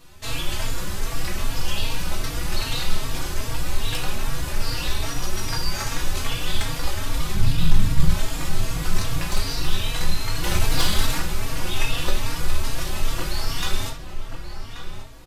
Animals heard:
Black-throated Green Warbler, Eastern Wood pewee, Red-eyed Vireo